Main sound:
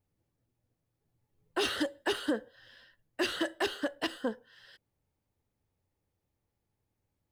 cough